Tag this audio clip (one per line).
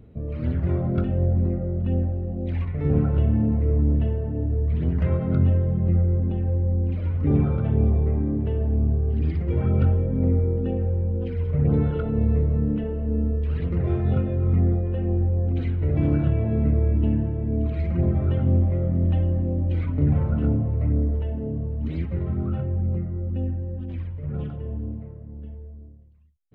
run
haunted